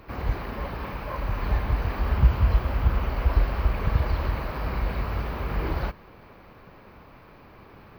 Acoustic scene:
park